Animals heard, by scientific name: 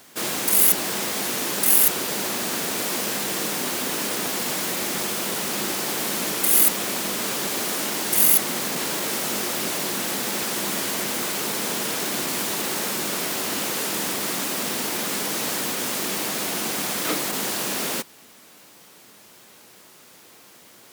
Rhacocleis germanica